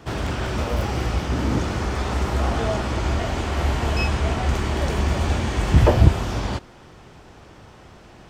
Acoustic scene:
residential area